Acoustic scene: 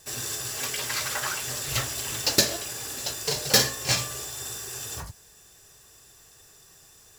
kitchen